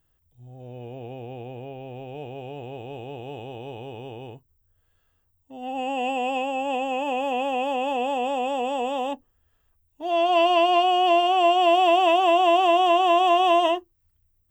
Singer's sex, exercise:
male, long tones